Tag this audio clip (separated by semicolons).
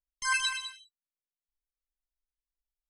alert; beep; bleep; button; click; confirmation; game; gui; interface; menu; ui